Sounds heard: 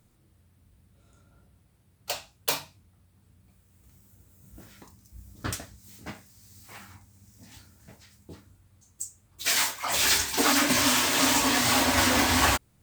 footsteps, light switch, running water